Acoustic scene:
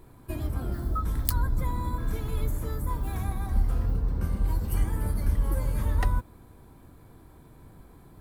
car